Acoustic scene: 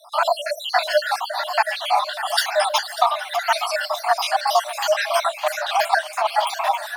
restaurant